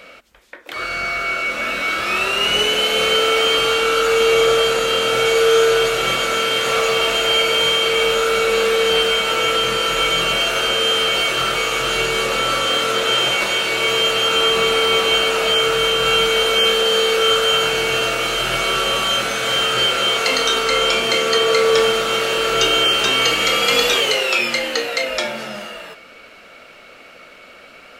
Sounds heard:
phone ringing, vacuum cleaner